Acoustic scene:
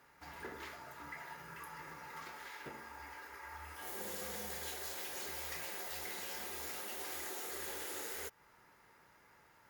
restroom